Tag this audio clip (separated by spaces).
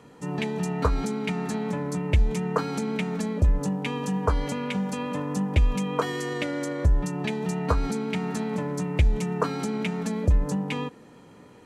beats loops percs music acoustic lofi guitar lo-fi loop drum-loop drum groovy song